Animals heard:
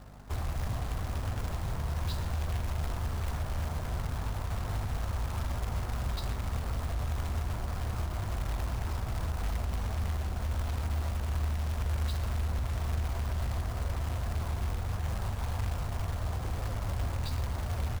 Red-winged Blackbird